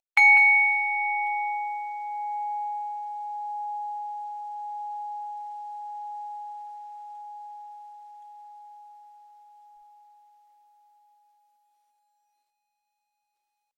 barn chime1
Individual wind chime sound
Recorded on Zoom H4n
chimes, bells, magical, windchimes